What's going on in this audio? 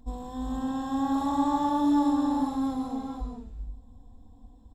old navy glory
glory, navy, old